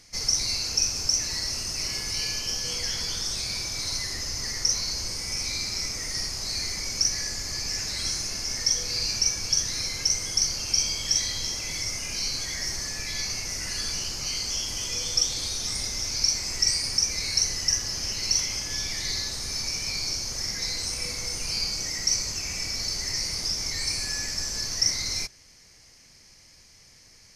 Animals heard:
Dusky-throated Antshrike, Ferruginous Pygmy-Owl, Hauxwell's Thrush, Plain-winged Antshrike, unidentified bird